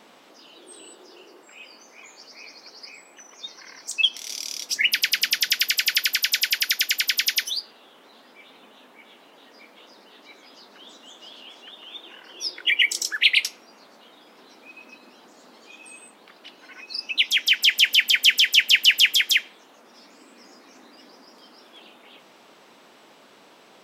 Nightingale in full song. Recorded on the morning of the 6th May 2017. Some wind noise. The recording was made at Wrabness in Essex. The recorder is an Olympus LS-14 with a Sennheiser MKE300 microphone on a tripod. Though I use Audacity for editing, this recording has not been altered.